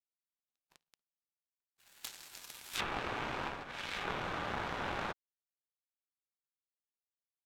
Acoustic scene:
restroom